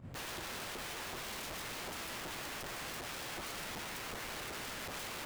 MM Project - 11 Zodi Fortune Telling Machine
Musée Mécanique recording project - 11 Zodi Fortune Telling Machine
1. set dial according to your birth sign
2. place hand on cabinet to establish mystic contact
3. insert coin into slot, watch Zodi type your personal horoscope
4. horoscope delivered at bottom right side of cabinet
coin-operated, Fishermans, spirit, telling, carnival, arcade, Musee-Mecanique, horoscope, mystic, old, psychic, mystical, field-recording, teller, royal, astrology, mechanical, machine, amusement, museum, vintage, typewriter, divination, predict, Zodi, type, future, Wharf, San-Francisco, fortune